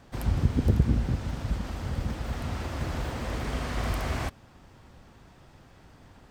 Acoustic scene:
street